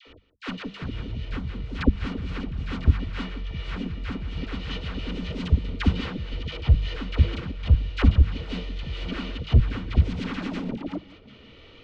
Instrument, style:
drum kit, rock